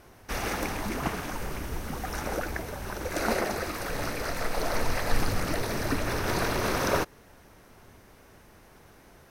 Ocean waves at Point Reyes. Edited as a loop. Using a Sony MZ-RH1 Minidisc recorder with unmodified Panasonic WM-61 electret condenser microphone capsules.
oceanwaves-9&10 are from different parts of the same recording and edited to be combined and looped.
ocean, sea, slosh, waves, splash, close, stereo, Point-Reyes, beach, water, loop, wet, field-recording, seashore